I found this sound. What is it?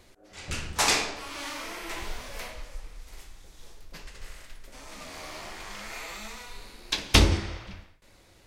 8 porta lavabo
Grabación del sonido que hace una puerta al abrir y cerrar del campus Upf-Poblenou. Grabado con Zoom H2 y editado con Audacity.
Recording of the sound of a door in Upf-Poblenou Campus. Recorded with Zoom H2 and edited with Audacity.